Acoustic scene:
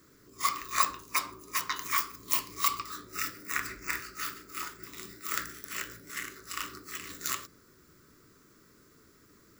restroom